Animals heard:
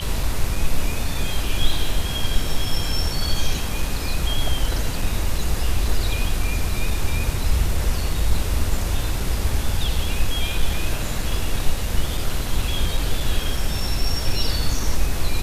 Black-capped Chickadee, Black-throated Green Warbler, Blue Jay, Red-eyed Vireo, Tufted Titmouse